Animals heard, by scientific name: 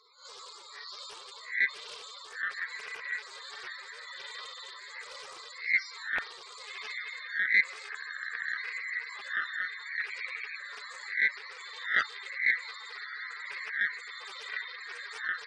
Boana bischoffi